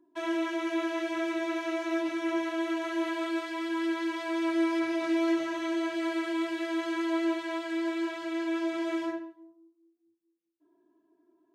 One-shot from Versilian Studios Chamber Orchestra 2: Community Edition sampling project.
Instrument family: Strings
Instrument: Cello Section
Articulation: vibrato sustain
Note: E4
Midi note: 64
Midi velocity (center): 95
Microphone: 2x Rode NT1-A spaced pair, 1 Royer R-101.
Performer: Cristobal Cruz-Garcia, Addy Harris, Parker Ousley
cello, cello-section, e4, midi-note-64, midi-velocity-95, multisample, single-note, strings, vibrato-sustain, vsco-2